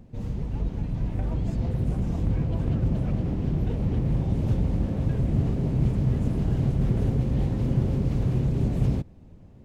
Jet Star Rough Landing
This is a bouncy landing in Cairns (Australia). You can hear a thump as the plane hits the runway (00:04) the plane bounces in the air for 4 seconds and lands again (00:08) and then some people reacting to the landing.